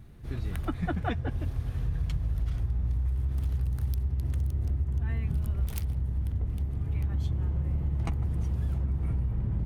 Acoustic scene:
car